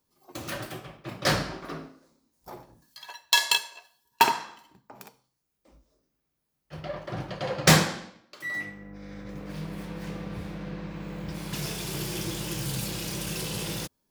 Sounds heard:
cutlery dishes, microwave, running water